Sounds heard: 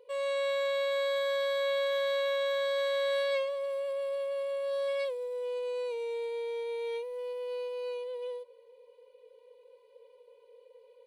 female singing, singing, human voice